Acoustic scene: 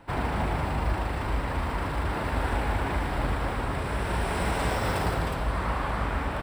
street